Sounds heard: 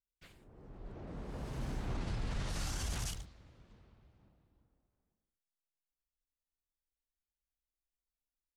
boom, explosion